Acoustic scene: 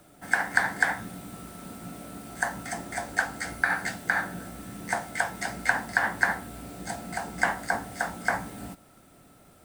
kitchen